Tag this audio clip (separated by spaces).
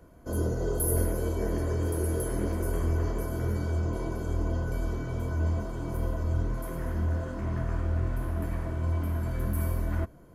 atmosphere dark